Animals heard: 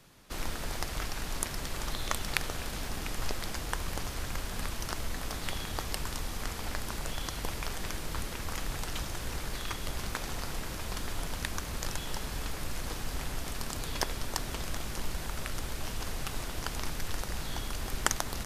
Blue-headed Vireo